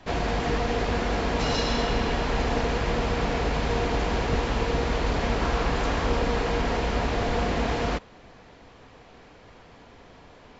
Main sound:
fan